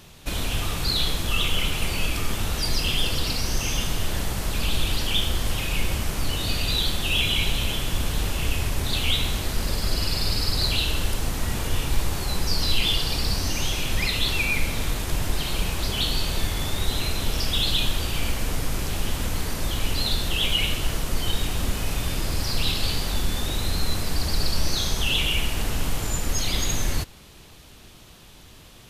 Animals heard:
American Crow, Black-throated Blue Warbler, Brown Creeper, Eastern Wood pewee, Pine Warbler, Red-eyed Vireo, Rose-breasted Grosbeak, Wood Thrush